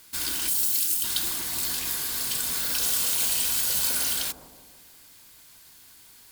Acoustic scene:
restroom